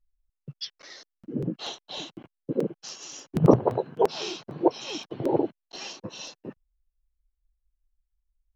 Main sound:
sniff